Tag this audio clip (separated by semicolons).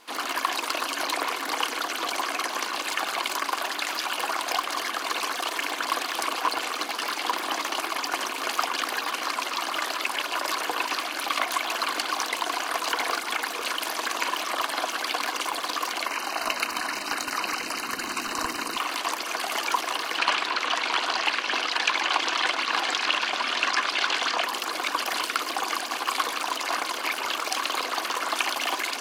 ambient; stream; flowing; forest; flow; relaxing; water; nature; brook; river; field-recording; creek; babbling; trickle; soundscape